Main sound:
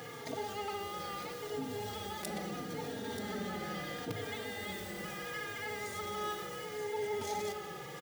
mosquito